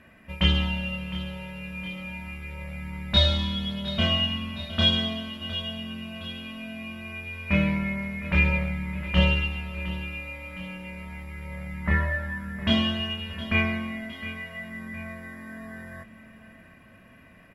hauptteil fx2
harmonies with fx for sampling.
an1-x, freehand, played, syntheline, yamaha